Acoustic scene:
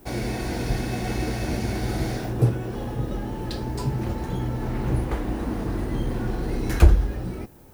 cafe